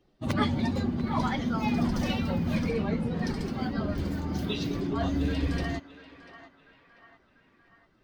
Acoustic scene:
bus